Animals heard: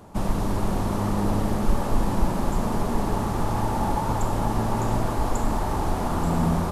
Northern Cardinal